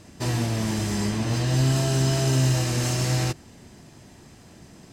concrete saw and gennie ashford
what more can you ask for? A beautiful, clear, quiet, hot summer day and then all of a sudden some workmen are digging up the road. Sounds of a concrete saw and a generator.
construction, roadworks, saw, generator